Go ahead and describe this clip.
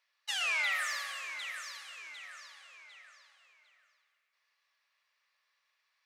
A resonant lazer sound with an echo
laser, electronic, weapon, sci-fi, sweep, zap, alien, energy, space-war, digital, resonant, lazer